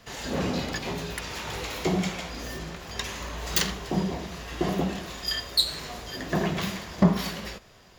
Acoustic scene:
restaurant